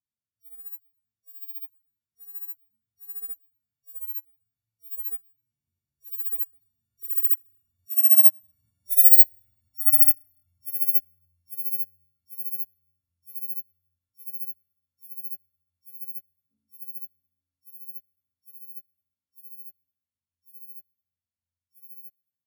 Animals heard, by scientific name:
Platycleis grisea